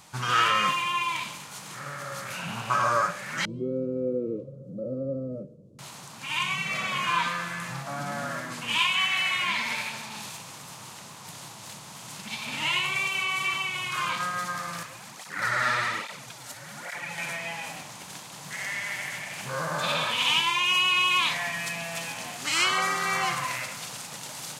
Flock of Sheep in Park (English Garden) in Munich
A flock of sheep (150-200 animals) in the middle of the park "Englischer Garten" in Munich. Used regularly there as lawn mowers.
Slowly approaching, surrounding me in the end of the recording.
Vocalisations from young and old animals, as well as movement in the gras.
ambience, animals, field-recording, nature, park, sheep